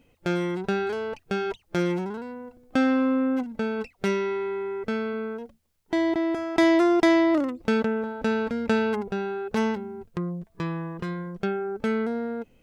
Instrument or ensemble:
acoustic guitar